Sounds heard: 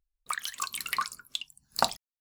drip, liquid